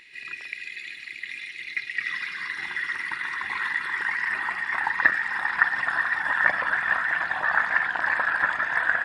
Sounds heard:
fill (with liquid), liquid